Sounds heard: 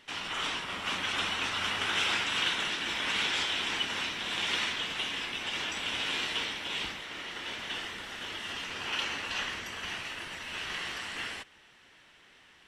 truck, motor vehicle (road), vehicle